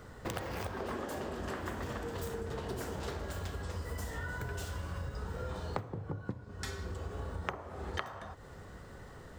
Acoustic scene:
restaurant